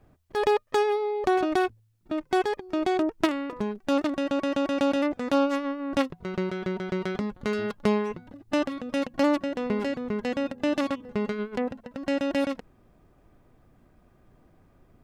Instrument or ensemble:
acoustic guitar